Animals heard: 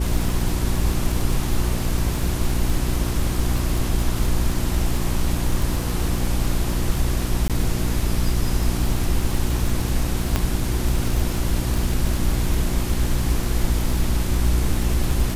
Yellow-rumped Warbler